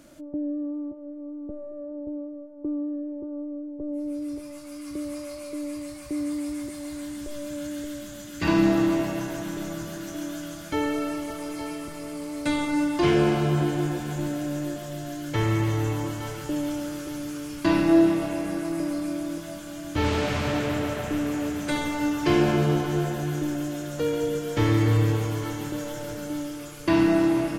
Sadnes piano vox.
edited in Ableton live,Kontakt synth.